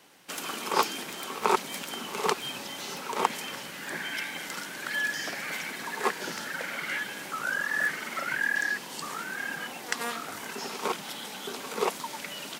Girafe-En train de manger+amb oiseaux
A giraffe which is eating in Tanzania recorded on DAT (Tascam DAP-1) with a Sennheiser ME66 by G de Courtivron.
africa, eating, giraffe